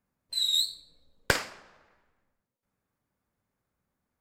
Firecracker Rocket Shoot Blast
It's Diwali currently (An Indian Festival of Lights), everyone's blowing firecrackers and other fun stuff.
Diwali, Festival, Fire-cracker